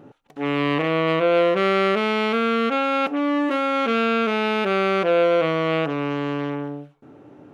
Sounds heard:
wind instrument and woodwind instrument, musical instrument, music